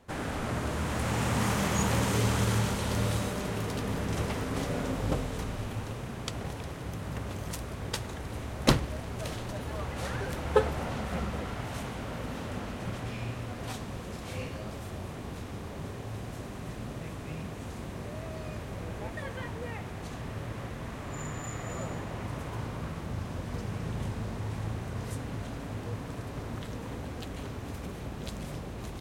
street light day people traffic activity soft haze Verdun, Montreal, Canada
activity, Canada, day, haze, light, Montreal, people, soft, street, traffic